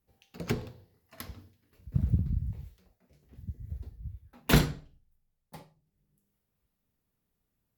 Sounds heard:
door open close, footsteps, light switch